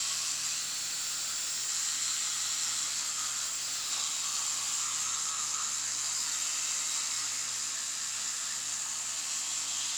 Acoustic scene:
restroom